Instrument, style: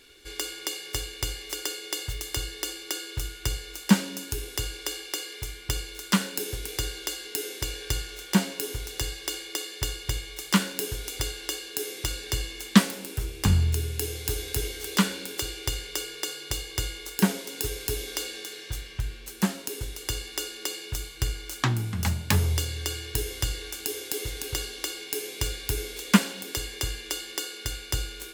drum kit, latin